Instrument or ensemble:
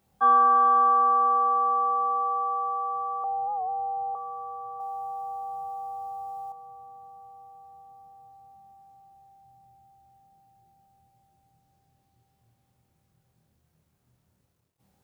tubular bells